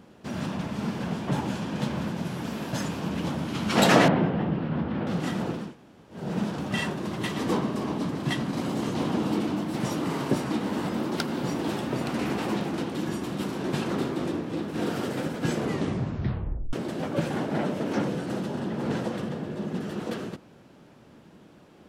Freight train stops
The freight train moves slowly and stops.
ambience, noise, recorder, stops, train